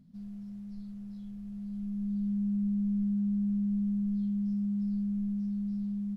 spring pluck
plucking a metal spring
spring, pluck